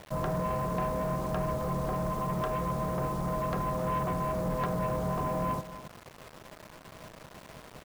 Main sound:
valve